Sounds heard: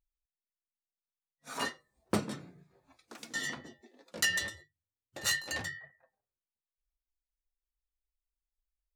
chink and clink, glass